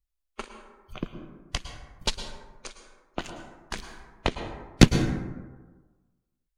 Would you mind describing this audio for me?
Stone Steps
The sound of walking on a concrete body. Enjoy!
ground, concrete, stone, walking, feet, steps, footsteps, walk